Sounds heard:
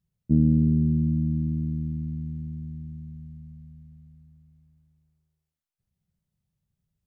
bass guitar, guitar, plucked string instrument, musical instrument, music